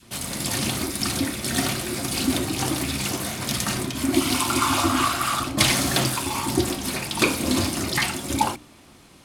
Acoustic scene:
kitchen